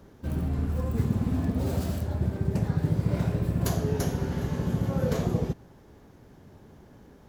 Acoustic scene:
cafe